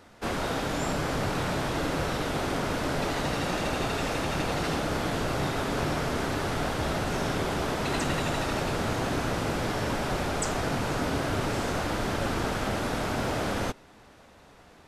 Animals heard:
Hoffmann's Woodpecker